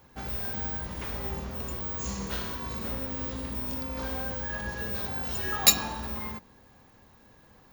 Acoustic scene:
restaurant